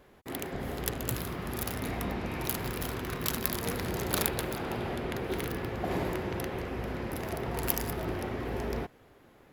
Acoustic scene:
subway station